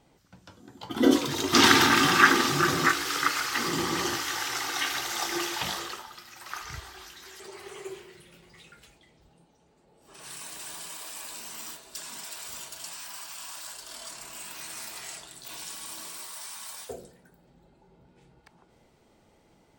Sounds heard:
running water, toilet flushing